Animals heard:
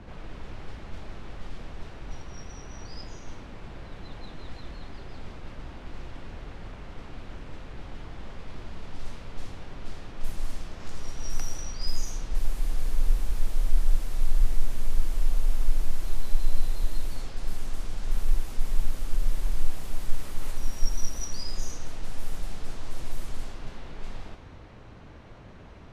Black-throated Green Warbler, Yellow-rumped Warbler